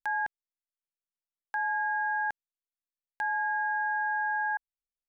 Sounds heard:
telephone, alarm